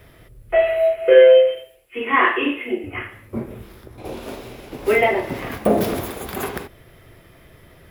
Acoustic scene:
elevator